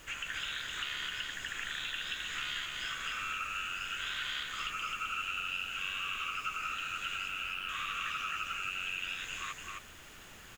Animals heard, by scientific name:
Dendropsophus nahdereri, Scinax perereca, Sphaenorhynchus surdus